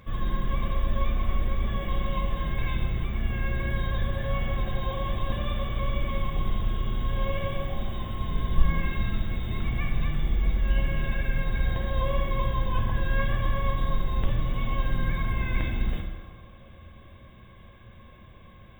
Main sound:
mosquito